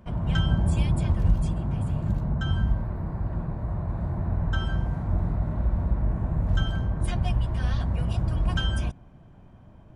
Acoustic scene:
car